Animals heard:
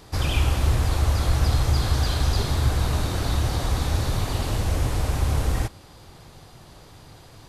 Ovenbird, Red-eyed Vireo